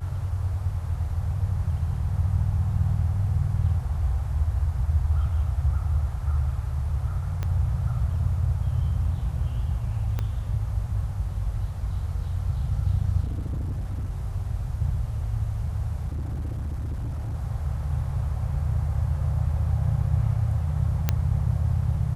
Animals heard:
American Crow, Scarlet Tanager